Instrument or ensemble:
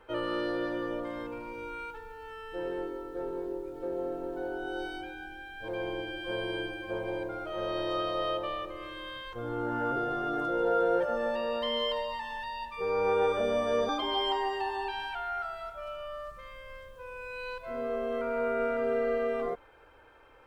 wind octet